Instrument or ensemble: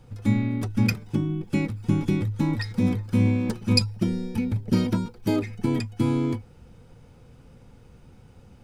acoustic guitar